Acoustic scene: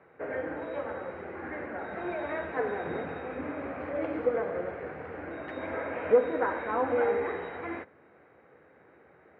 subway station